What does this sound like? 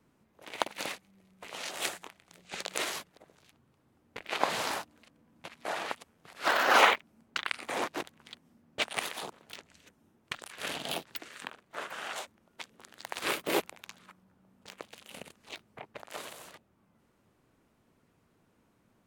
Male footsteps in trainers scraping against gravel
release, gravel, stone, foostep, scrape